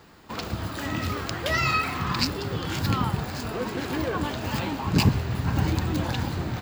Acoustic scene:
park